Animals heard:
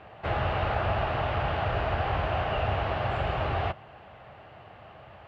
unidentified bird